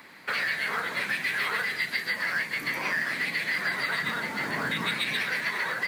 Сroaking frogs in the river. Recorded in Krasnodar Krai, south of the Russia, Black Sea coast. April 2016.
Krasnodar Krai is located in the southwestern part of the North Caucasus and borders with Rostov Oblast in the northeast, Stavropol Krai and Karachay-Cherkessia in the east, and with the Abkhazia region (internationally recognized as part of Georgia) in the south. The Republic of Adygea is completely encircled by the krai territory. The krai's Taman Peninsula is situated between the Sea of Azov in the north and the Black Sea in the south. In the west, the Kerch Strait separates the krai from the contested Crimean Peninsula, internationally recognised as part of Ukraine but under de facto Russian control. At its widest extent, the krai stretches for 327 kilometers (203 mi) from north to south and for 360 kilometers (220 mi) from east to west.